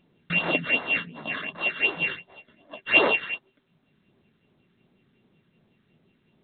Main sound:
sniff